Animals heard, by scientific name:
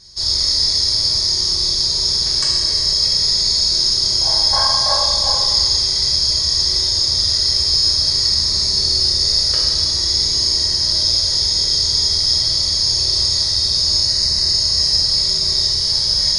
Boana lundii